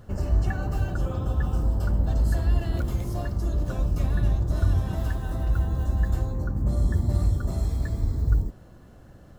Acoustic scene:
car